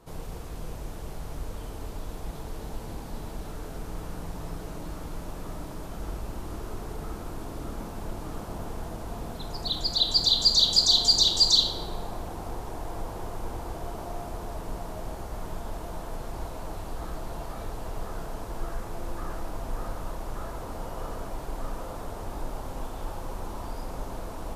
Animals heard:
American Crow, Ovenbird